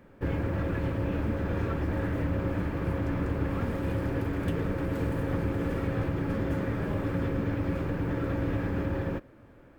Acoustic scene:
bus